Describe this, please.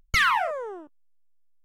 Shoot sound made with Audacity.
shot, gun, laser, shoot